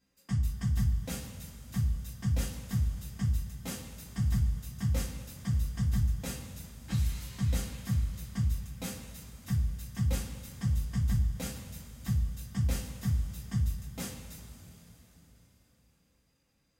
HH loop 93 bpm
hip hop drum loop by Voodoom Prod created with Logic Pro
beat, hiphop, loop